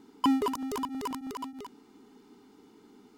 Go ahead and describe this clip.
Glitch 2 - Bouncing squares
A glitch sound effect generated with BFXR.
bfxr, digital, glitch, lo-fi, noise